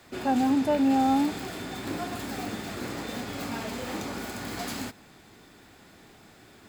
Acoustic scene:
cafe